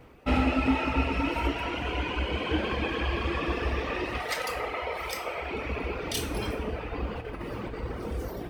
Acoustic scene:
subway station